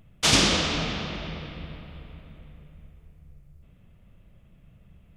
Concrete Tunnel 02
Impulse response of a long underground concrete tunnel. There are 7 impulses of this space in the pack.
Impulse, IR, Response, Reverb